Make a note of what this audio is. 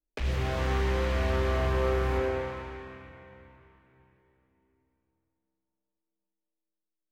braaaam8 push tg resonance
A collection of "BRAAAMs" I made the other day. No samples at all were used, it's all NI Kontakt stock Brass / NI Massive / Sonivox Orchestral Companion Strings stacked and run through various plugins. Most of the BRAAAMs are simply C notes (plus octaves).
battle, braaam, brass, cinematic, dramatic, epic, fanfare, film, heroic, hit, hollywood, movie, mysterious, orchestral, rap, scifi, soundtrack, strings, suspense, tension, trailer